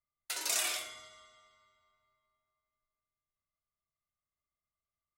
mar.gliss.resbars.updn4
Sample of marimba resonance pipes stroked by various mallets and sticks.